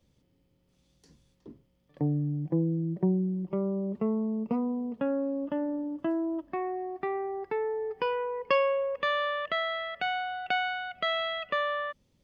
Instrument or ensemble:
electric guitar